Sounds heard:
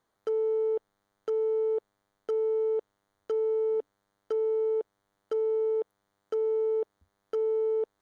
telephone, alarm